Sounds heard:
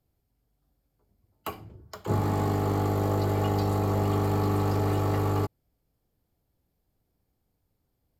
coffee machine